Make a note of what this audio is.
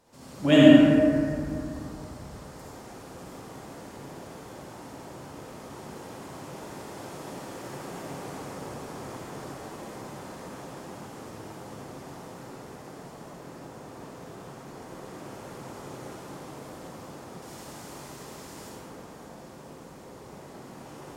wind through trees.